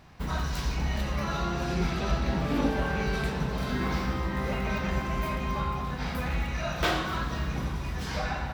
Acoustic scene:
restaurant